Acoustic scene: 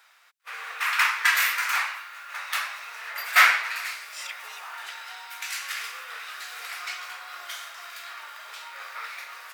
cafe